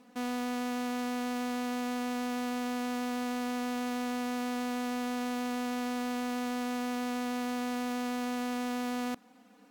Transistor Organ Violin - B3
Sample of an old combo organ set to its "Violin" setting.
Recorded with a DI-Box and a RME Babyface using Cubase.
Have fun!
strings, electronic-organ, 70s, sample, combo-organ, transistor-organ, vintage